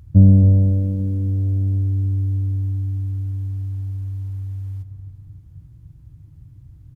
A pizzicato multisample note from my cello. The sample set ranges from C2 to C5, more or less the whole range of a normal cello, following the notes of a C scale. The filename will tell you which note is which. The cello was recorded with the Zoom H4 on-board mics.